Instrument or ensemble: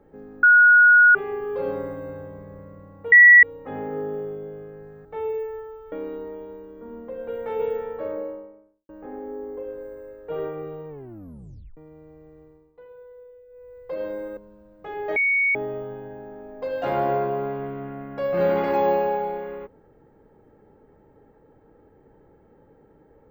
solo piano